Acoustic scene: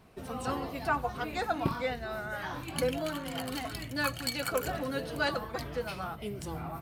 crowded indoor